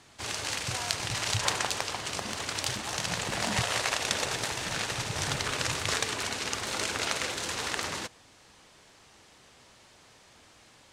Bloor burn High Park Toronto 21 Mar 2012
A field recording made during the 2012 Prescribed Burn in Toronto's High Park, 21 Mar 2012. This is an annual event, and is used to maintain the parks' continentally-rare black oak savannah ecosystem. This recording made during the Bloor St phase of the burn.
Roland RO5 sound recorder with Sennheiser MKE 400 stereo microphone.
Canada, field-recording, high-park, prescribed-burn, Toronto